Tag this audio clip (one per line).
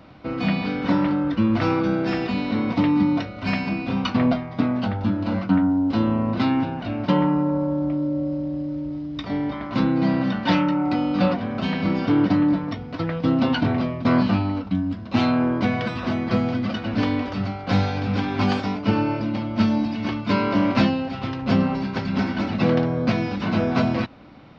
Rock
Folk
Acoustic
Creationary
Guitar